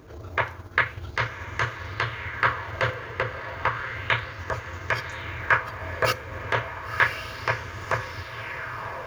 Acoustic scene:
kitchen